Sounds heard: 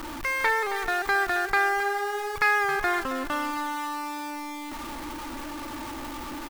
guitar, plucked string instrument, musical instrument, music